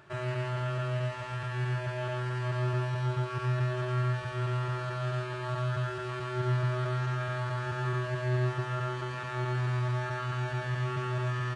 Clarinet drone
drone made from a clarinet note
clarinet, drone, soundscape